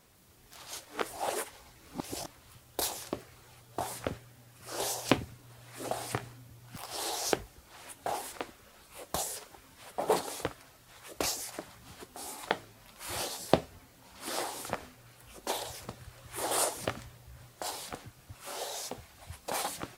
Footsteps, slippers dragging on tile
Slippers dragging on bathroom tile
bathroom, drag, slippers